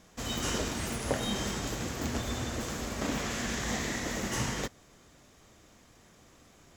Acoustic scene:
subway station